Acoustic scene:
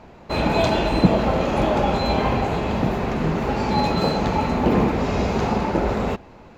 subway station